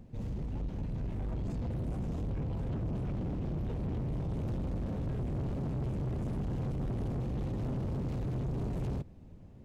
Jet Star Rough Landing
This is a bouncy landing in Cairns (Australia). You can hear a thump as the plane hits the runway (00:04) the plane bounces in the air for 4 seconds and lands again (00:08) and then some people reacting to the landing.